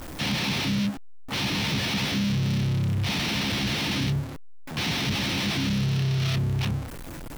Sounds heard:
guitar, plucked string instrument, musical instrument, music